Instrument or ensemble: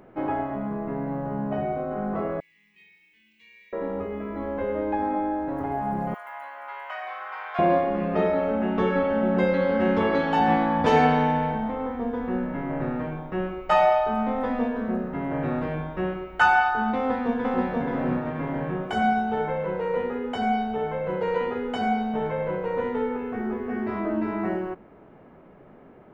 solo piano